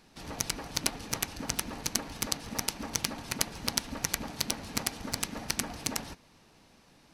Power hammer - Billeter Klunz 50kg - Flat belt drive full cycle
Billeter Klunz 50kg flat belt drive full cycle.